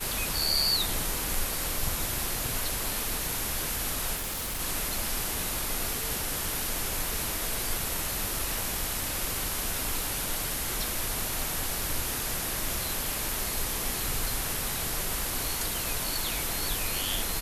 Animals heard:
Eurasian Skylark, House Finch